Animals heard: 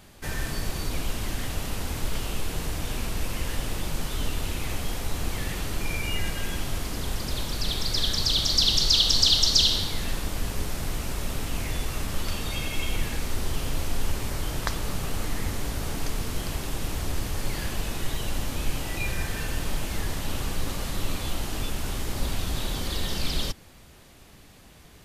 Black-throated Green Warbler, Eastern Wood pewee, Ovenbird, Red-eyed Vireo, Veery, Wood Thrush